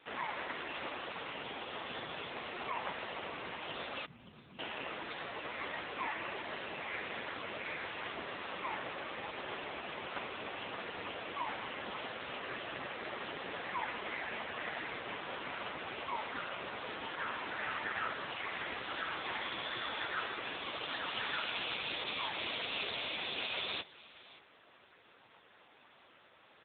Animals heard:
Barred Forest-Falcon, Buff-throated Woodcreeper, Gray Antbird, Thrush-like Wren